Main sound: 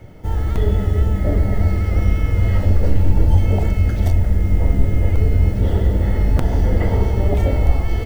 mosquito